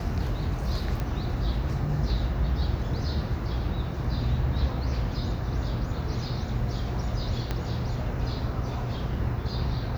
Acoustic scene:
park